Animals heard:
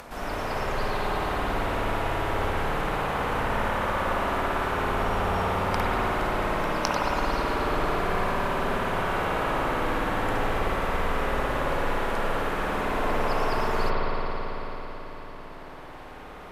Black-throated Green Warbler, Magnolia Warbler